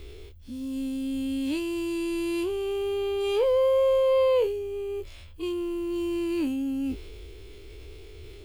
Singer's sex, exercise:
female, arpeggios